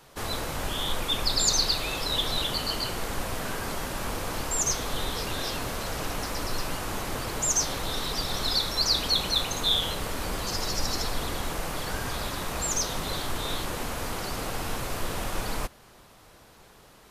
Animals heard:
Dusky Flycatcher, Green-tailed Towhee, Mountain Chickadee, Mountain Quail